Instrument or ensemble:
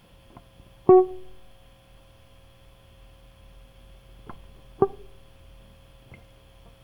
electric guitar